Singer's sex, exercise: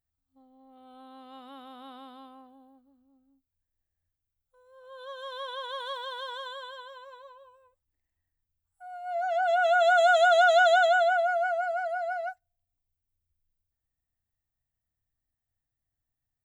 female, long tones